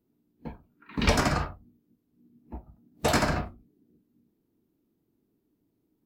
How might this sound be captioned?
Office chair lever on adjustable chair
Chair, Lever, Office